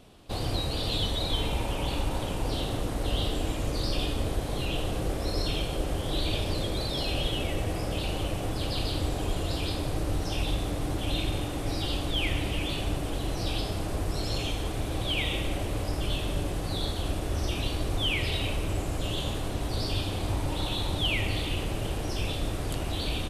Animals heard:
Red-eyed Vireo, Veery